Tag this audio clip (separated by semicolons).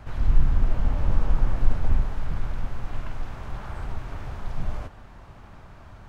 Amtrak; PCM-D50; Sony; ambient; built-in-mic; diesel; field-recording; low-frequency; microphone; train; train-horn; train-noise; urban; wikiGong; wind-noise